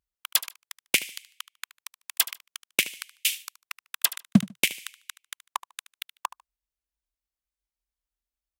GlitchDybDrum 130bpm
drum, loop, glitch